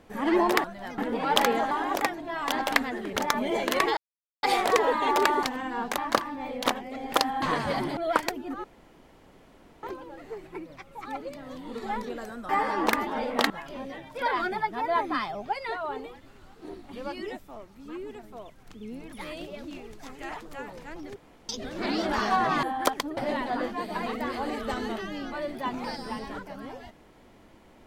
Nepali Village Song
A group of Nepalis singing to my wife.